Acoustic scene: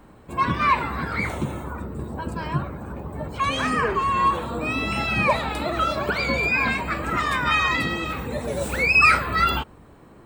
park